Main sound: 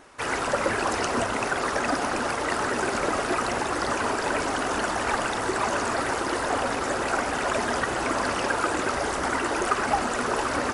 stream or river